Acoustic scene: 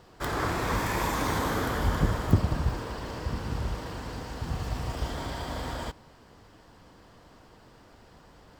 street